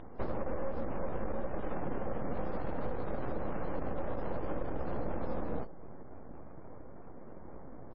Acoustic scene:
subway